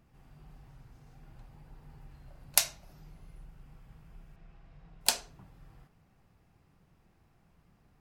Using light switch.